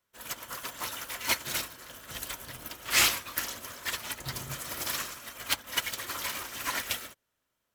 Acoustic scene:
kitchen